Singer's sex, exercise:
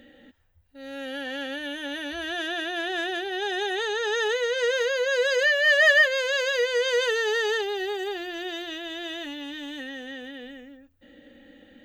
female, scales